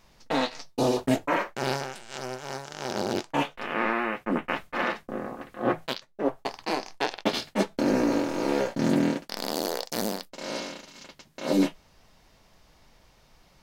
Fart Combo Fast - Dry
High quality studio Fart sample. From the Ultimate Fart Series. Check out the comination samples.